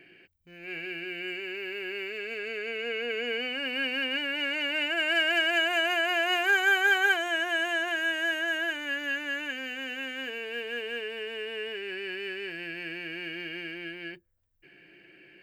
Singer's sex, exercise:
male, scales